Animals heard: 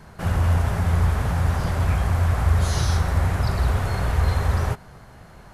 Gray Catbird